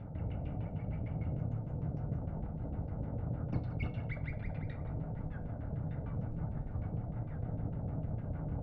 Birds of Noosa Biosphere Reserve
Extraordinarily clear and joyful birdsong. Recorded in Noosa Biosphere Reserve near Noosa, Queensland, Australia in October 2013.
Australia, Noosa, Queensland, Queensland-Australia, bird, birds, birdsong, field-recording, flock, flocks, forest, nature